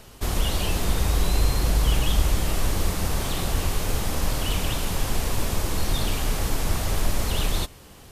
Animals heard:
Eastern Wood pewee, Red-eyed Vireo